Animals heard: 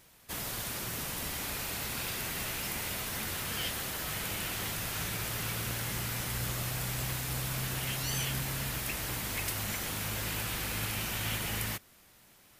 Gray-backed Camaroptera